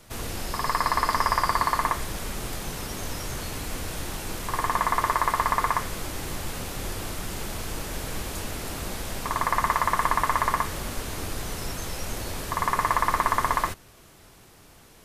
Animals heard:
Hermit Warbler, Orange-crowned Warbler